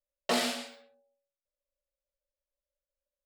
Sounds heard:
snare drum, drum, percussion, musical instrument, music